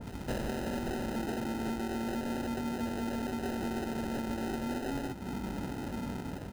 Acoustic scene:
bus